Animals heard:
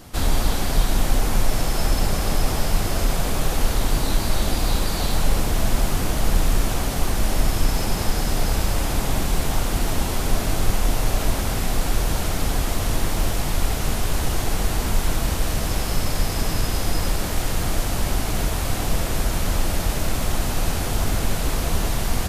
Dark-eyed Junco, Ovenbird